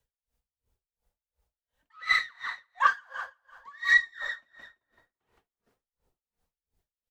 girl scream frank 7
screaming, screams, scream, girl, scary, woman, horror